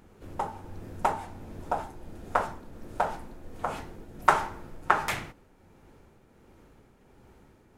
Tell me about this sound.
Knife cutting
board, cut